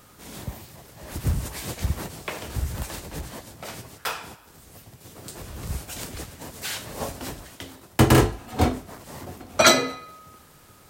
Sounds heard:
cutlery dishes, footsteps, light switch